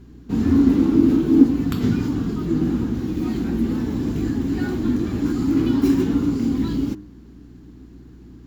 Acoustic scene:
restaurant